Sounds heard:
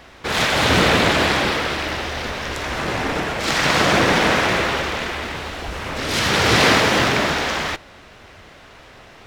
waves and surf, ocean, water